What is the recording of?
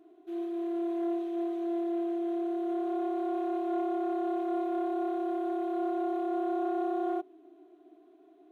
One of several multiphonic sounds from the alto sax of Howie Smith.